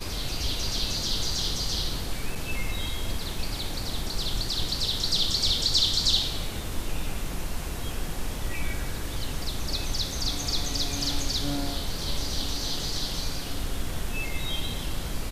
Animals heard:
American Robin, Ovenbird, Wood Thrush